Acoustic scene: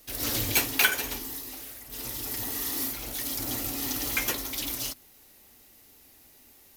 kitchen